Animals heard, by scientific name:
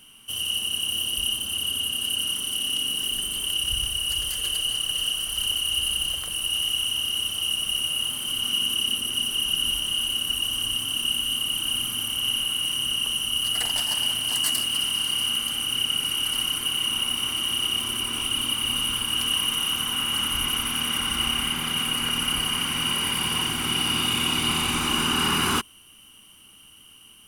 Oecanthus pellucens